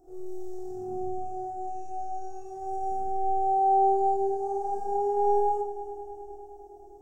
Processed Expressive Moan 1
A time-stretched version of the Expressive Moan in my Sled Dogs in Colorado sound pack. Recorded on a Zoom H2 and processed in Peak Pro 7.